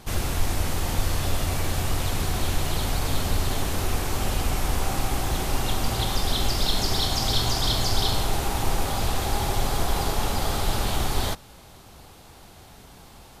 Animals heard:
Ovenbird